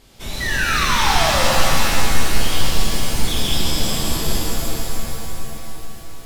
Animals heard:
Black-and-white Warbler, Ovenbird, Red-eyed Vireo, Tufted Titmouse, Winter Wren